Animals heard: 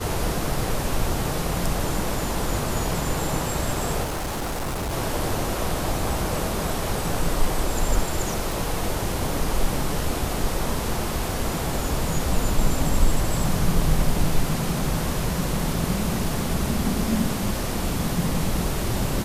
Golden-crowned Kinglet